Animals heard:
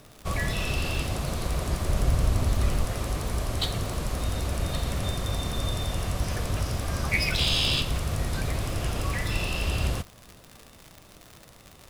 Red-winged Blackbird, Song Sparrow